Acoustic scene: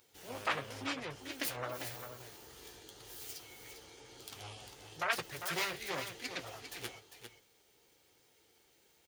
car